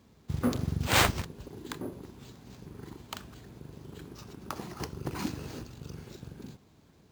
Raw unedited recording of me trying to record a cat with a DS-40.